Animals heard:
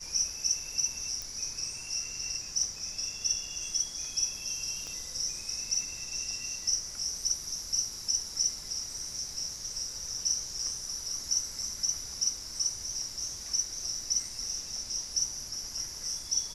Amazonian Grosbeak, Black-faced Antthrush, Buff-breasted Wren, Thrush-like Wren